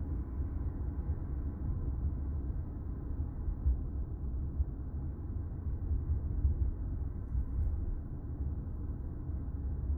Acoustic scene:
car